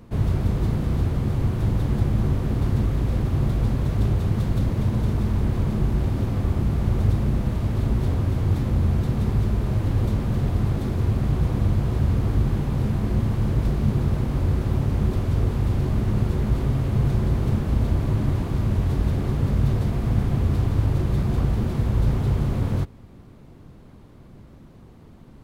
Roomtone Hallway upstairs Spinnerij Rear
Rear recording of surround room tone recording.
roomtone, sounddesign